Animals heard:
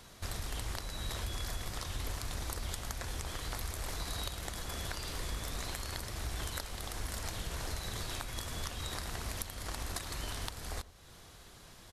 Black-capped Chickadee, Eastern Wood-Pewee, Red-eyed Vireo